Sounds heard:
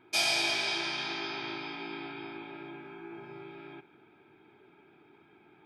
crash cymbal, cymbal, percussion, musical instrument, music